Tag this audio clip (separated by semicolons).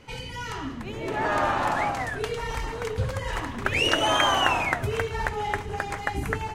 demonstration; mexico-city